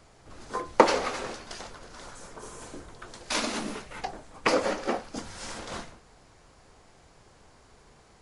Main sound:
sheep or goat bleat